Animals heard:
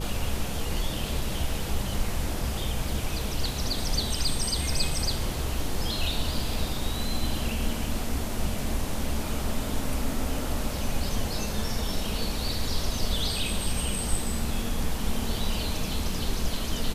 American Robin, Black-throated Blue Warbler, Blackpoll Warbler, Eastern Wood pewee, Indigo Bunting, Ovenbird, Red-eyed Vireo, Wood Thrush